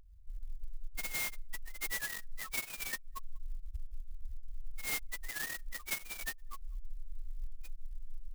Bird Song 02
Asia, Birds, East, Jungle, Nature, South